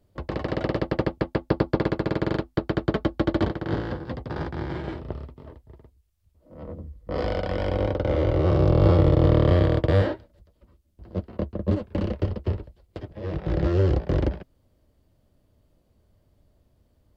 balloon movement sounds
balloon sounds that were created by moving and squeezing a rubber balloon.
Piezo->Piezo Buffer->PCM M10.
bag, balloon, flexible, handling, movement, noise, noises, piezo, recording, rub, rubber, rubbing, squeak, squeaks, strain, tension